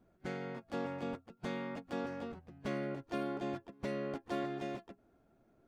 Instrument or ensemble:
acoustic guitar